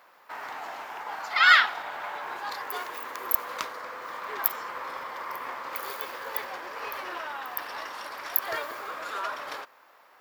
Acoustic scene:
park